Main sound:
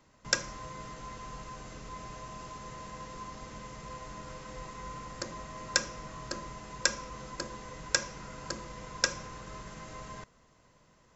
valve